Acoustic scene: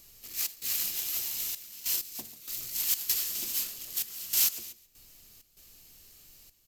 kitchen